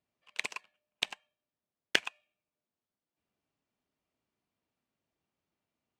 Finger pecking typing on computer keyboard
press, keyboard, key, button, click, keypress, computer